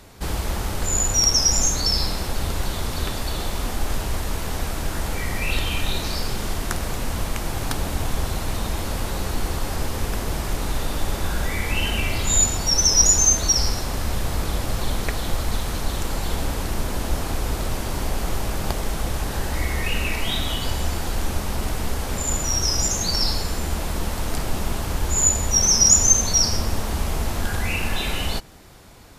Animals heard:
Brown Creeper, Cedar Waxwing, Ovenbird, Swainson's Thrush, Winter Wren